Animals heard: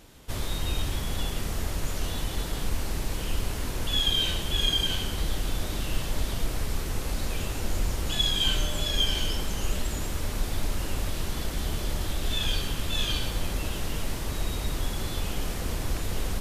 Black-and-white Warbler, Black-capped Chickadee, Blue Jay